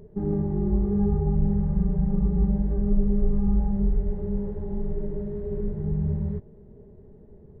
Tangible Darkness
This is the sound that I imagine would be heard when one opens a door into nothingness. Think H.P. Lovecraft.
ambient, distant, dreamlike, eerie, Halloween, haunted, horror, spooky, strange, uneasy